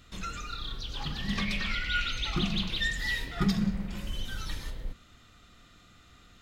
Old Fashioned Waterpump
The sound of a cast iron waterpump being operated by our neighbour. Sennheiser MKH40 microphones, Shure FP-24 preamp into Edirol R-44 recorder.
pump, water, field-recording, waterpump